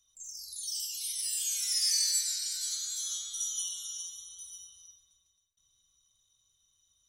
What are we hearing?
chimes 5sec gliss down
Descending glissando on LP double-row chime tree. Recorded in my closet on Yamaha AW16-G using a cheap Shure mic.